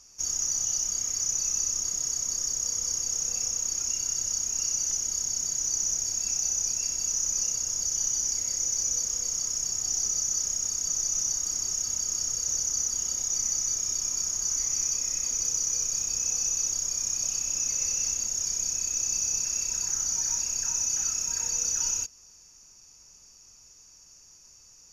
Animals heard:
Gray-fronted Dove, Great Antshrike, Hauxwell's Thrush, Thrush-like Wren, unidentified bird